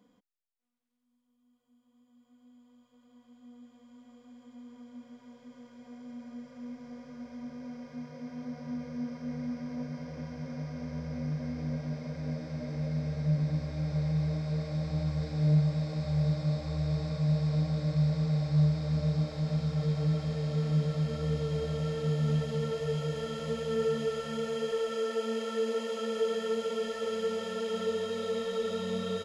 About one and a half minute of beautiful soundescapism created with Etheric Fields v 1.1 from 2MGT. Enjoy!
Ambient, Electronic, Drone